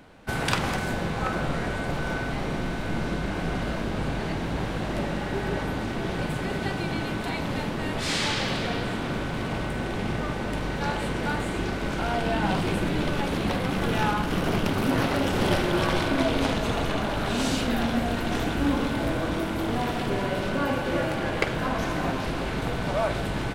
Arriving at Helsinki railway station, relieved chatter and trolleys.
Train arriving to Helsinki. People get out of the wagon and head to the station. Recorded with Tascam DR-40.